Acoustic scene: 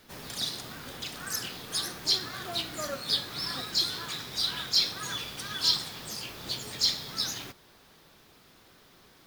park